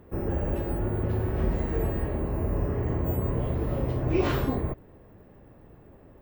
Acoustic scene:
bus